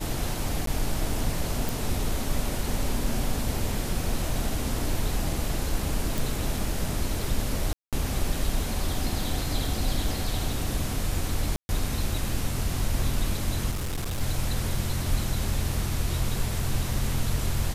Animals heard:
Ovenbird, Red Crossbill